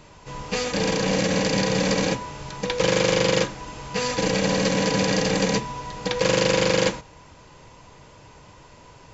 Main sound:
slide rail